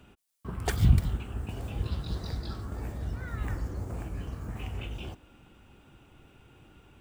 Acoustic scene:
park